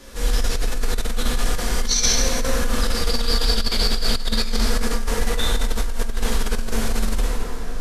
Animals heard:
Hawaii Amakihi